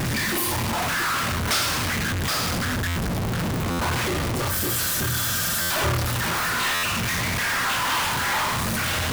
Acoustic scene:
restroom